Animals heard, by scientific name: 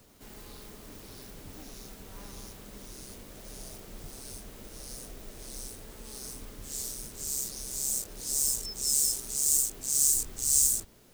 Myrmeleotettix maculatus